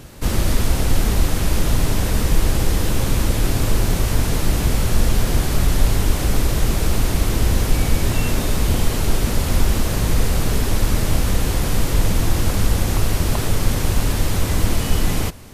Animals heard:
Hermit Thrush